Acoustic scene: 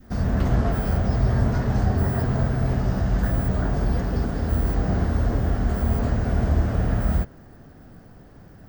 bus